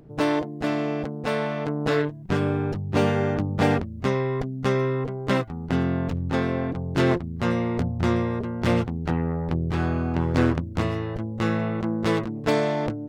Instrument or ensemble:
acoustic guitar